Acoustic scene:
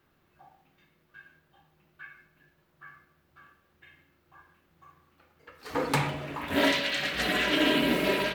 restroom